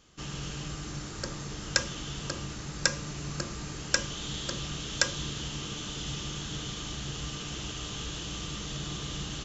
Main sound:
valve